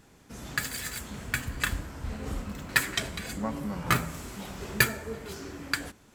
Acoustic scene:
restaurant